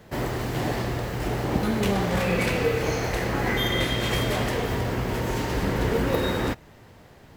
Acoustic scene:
subway station